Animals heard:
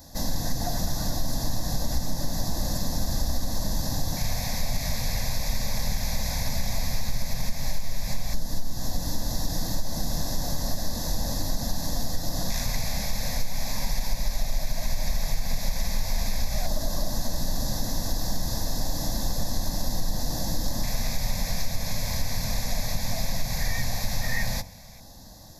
Erckel's Francolin